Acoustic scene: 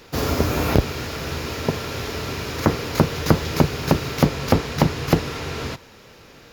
kitchen